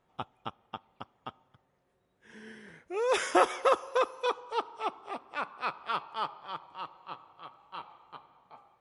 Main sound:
laughter